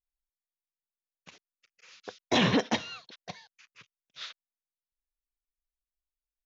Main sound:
cough